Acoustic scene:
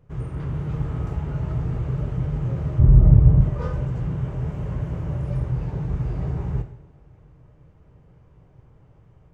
subway